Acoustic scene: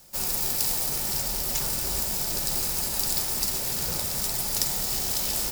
restaurant